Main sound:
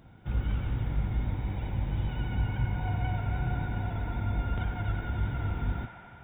mosquito